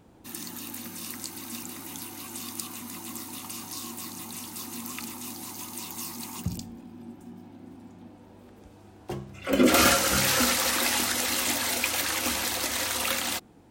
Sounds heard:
running water, toilet flushing